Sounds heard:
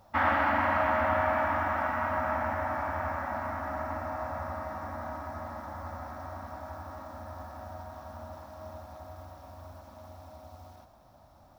gong, percussion, musical instrument, music